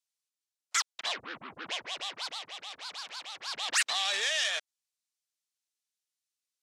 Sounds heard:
scratching (performance technique), musical instrument, music